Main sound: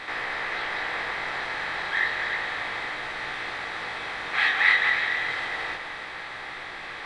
dog bark